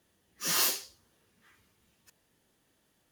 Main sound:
sniff